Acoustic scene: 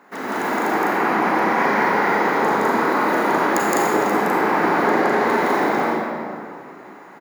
street